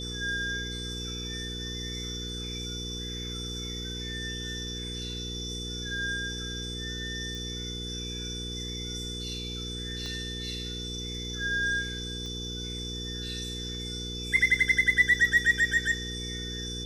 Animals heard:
Amazonian Motmot, Black-faced Antthrush, Cobalt-winged Parakeet, Gray-crowned Flycatcher, Hauxwell's Thrush, White-throated Toucan, unidentified bird